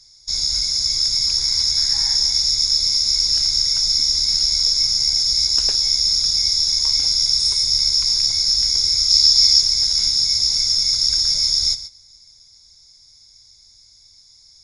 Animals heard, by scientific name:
Boana albopunctata